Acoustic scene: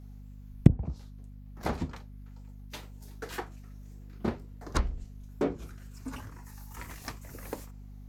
kitchen